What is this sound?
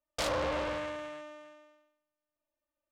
DRM syncussion german analog drum machine filtered thru metasonix modular filter.